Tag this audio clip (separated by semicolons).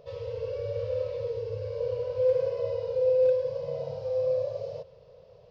apparitions; spooky; resonating; spirit-world; scary